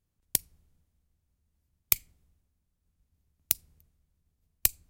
switch turn twist light switch on, off
turn, light, twist, off, switch